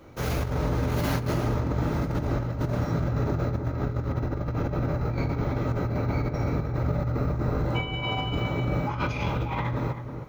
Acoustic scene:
elevator